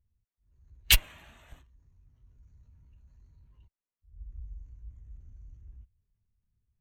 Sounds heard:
fire